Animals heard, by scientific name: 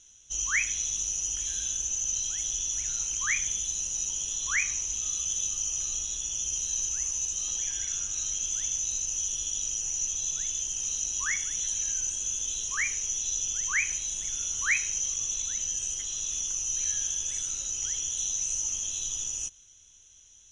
Leptodactylus fuscus